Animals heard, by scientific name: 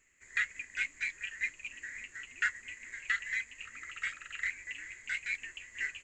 Boana bischoffi, Leptodactylus latrans, Sphaenorhynchus surdus